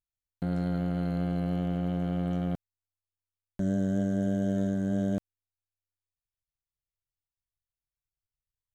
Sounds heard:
human voice